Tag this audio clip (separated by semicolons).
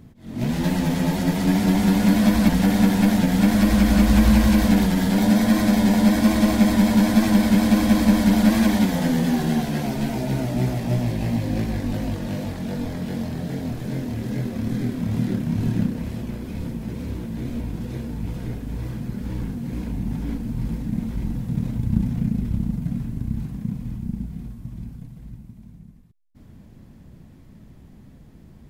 rotation; start; power-down; electric; rev; sci-fi; machine; revolution; power; power-up; spaceship; motor; engine; whiz; speed-up; stop; space; zip